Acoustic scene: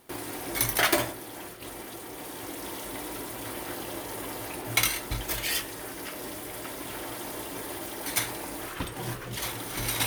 kitchen